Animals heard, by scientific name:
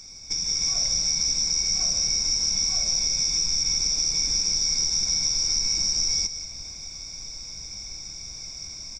Physalaemus cuvieri